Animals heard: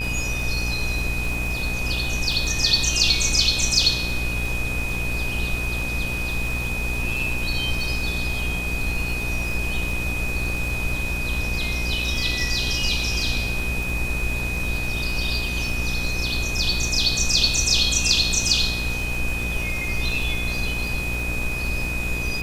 Hermit Thrush, Mourning Warbler, Ovenbird, Red-eyed Vireo